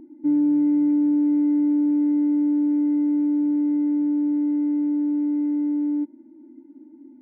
Dist Chr D5th
Standard D 5th chord. A (5th) string 5th fret, D (4th) string 7th fret, G (3rd) string, 7th fret. Down strum.
chords, distorted, distorted-guitar, distortion, guitar, guitar-chords, rhythm, rhythm-guitar